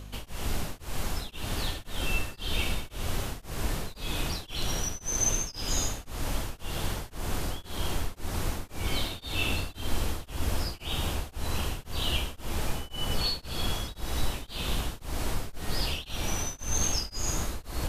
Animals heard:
Black-throated Green Warbler, Hermit Thrush, Red-eyed Vireo